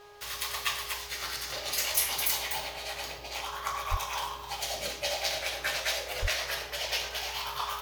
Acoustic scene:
restroom